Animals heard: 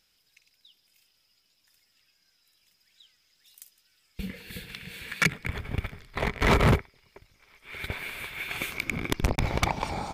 Scarlet-chested Sunbird